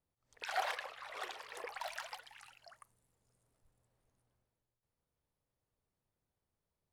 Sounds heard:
splash and splatter, liquid